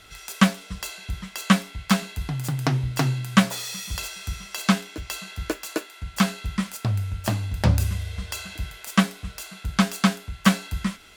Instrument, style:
drum kit, latin